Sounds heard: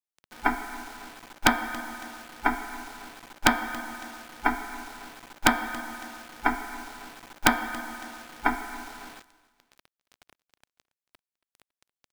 tick-tock, clock, mechanisms